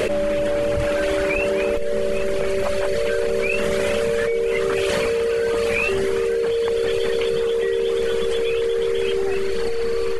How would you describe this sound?
temple bells
wind chimes in the rain with birds or other nature sounds in the background in Hawaii
bells, birds, chimes, gong, Hawaii, meditation, ringing, wind